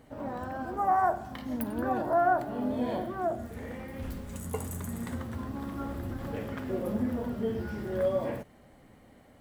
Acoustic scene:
restaurant